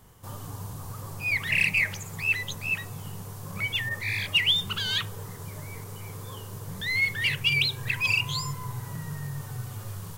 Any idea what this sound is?
This is a blackbird recording on one evening in the spring of 2003 in Pécel, Hungary. I recorded it with a GRUNDIG CASSETTE RECORDER and a PHILIPS Microphone.